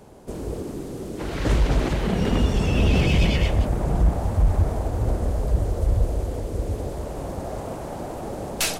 Thunder, Glass Smash, Storm Sounds
This is a thunder storm I made for the show I was in. It took me ages to make it.